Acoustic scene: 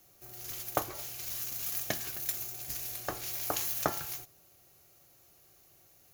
kitchen